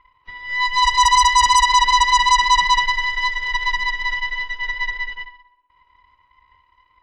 violin arco vib B4
violin arco vibrato
vibrato, violin